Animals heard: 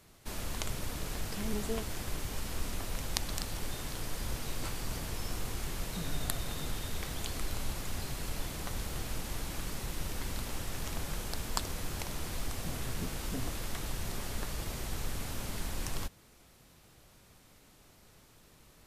Winter Wren